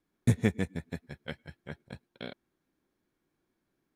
Normal laugh of evil intent.